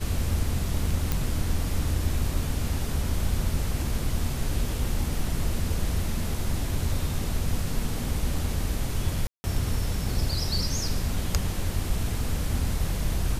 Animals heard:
Black-throated Green Warbler, Magnolia Warbler